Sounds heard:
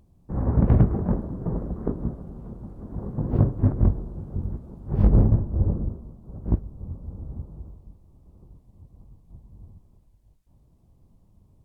thunder, thunderstorm